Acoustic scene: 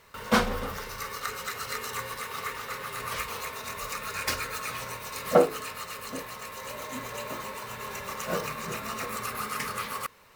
restroom